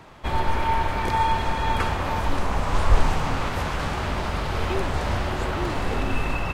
20131119 Street Novosib academ
Novosovirsk, academ gorodok street noise. Freight train leaves. Train whistle.
Recorded: 2013-11-19
XY-stereo.
Recorder: Tascam DR-40
ambiance, ambience, ambient, atmosphere, city, field-recording, noise, soundscape, street, train, train-whistle, whistle